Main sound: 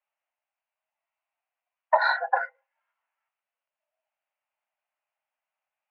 cough